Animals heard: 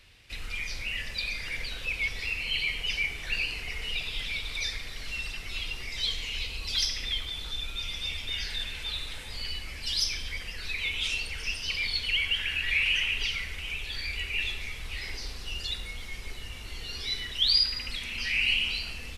Apapane, Hawaii Akepa, Hawaii Creeper, Iiwi, Omao, Red-billed Leiothrix